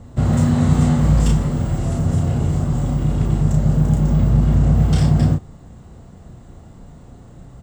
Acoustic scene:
bus